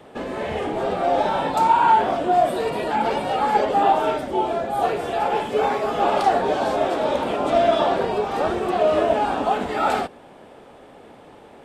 Floor trading6
Sounds from a stock exchange trading floor, phones ringing, light chatter and conversation,